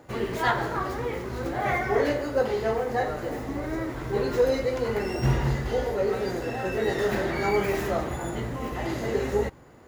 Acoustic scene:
cafe